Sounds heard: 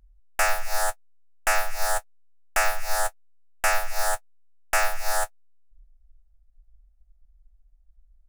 alarm